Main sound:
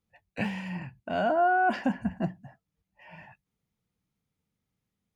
laughter